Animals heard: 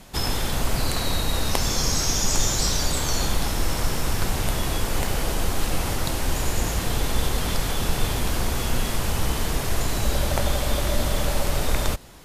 Black-and-white Warbler, Black-capped Chickadee, Northern Parula, Winter Wren